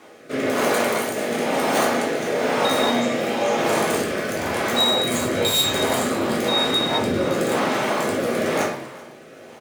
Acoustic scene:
subway station